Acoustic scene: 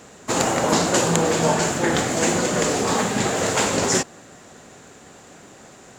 subway station